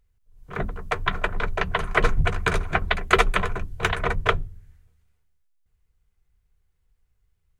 Making noises with a wooden closet, I think. Recorded in Stereo (XY) with Rode NT4 in Zoom H4.